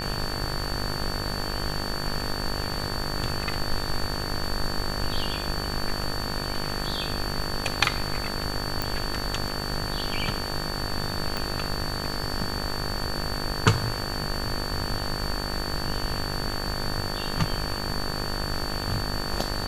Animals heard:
Black-throated Blue Warbler, Red-eyed Vireo